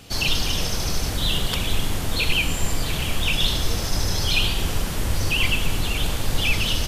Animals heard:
Dark-eyed Junco, Red-eyed Vireo